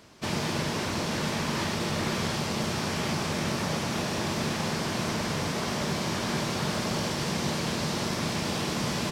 noisy industrial factory ambience2 with releases
ambience, factory, industrial, noisy, releases